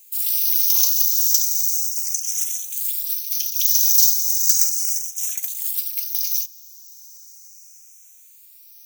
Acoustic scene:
kitchen